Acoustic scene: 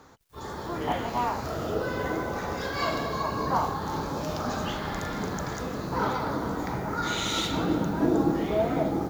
park